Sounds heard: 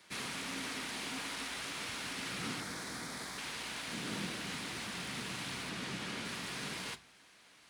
thunder, thunderstorm